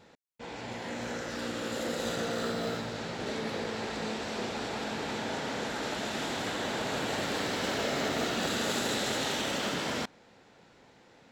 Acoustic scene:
street